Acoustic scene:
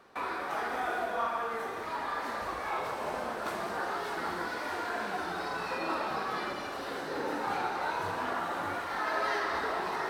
crowded indoor